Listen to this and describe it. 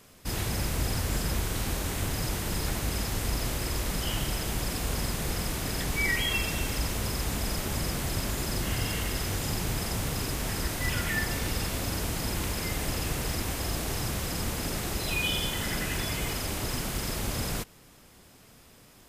An overlook above a tree-studded valley - evening falls
As I rounded the bend in the gravel road, the woods opened out and I found myself on an overlook above a beautiful tree-studded valley with a stream winding through the grass. As the valley grew darker, most of the birds stopped singing. Distant thrushes were still audible, perhaps from another meadow where the top of the sun was still visible above the hills.
Recording date: July 15, 2013, early evening.
ambiance, birds, crickets, evening, field-recording, nature, unedited, west-virginia